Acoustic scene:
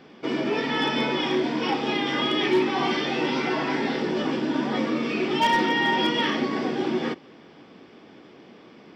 park